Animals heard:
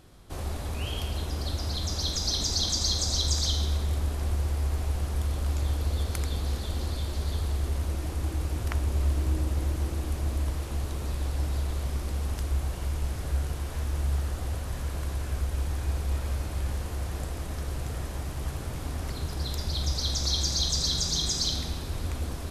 Great Crested Flycatcher, Ovenbird